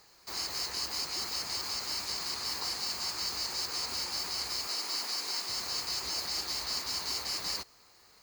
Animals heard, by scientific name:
Cicada orni